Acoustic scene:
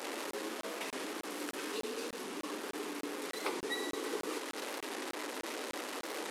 elevator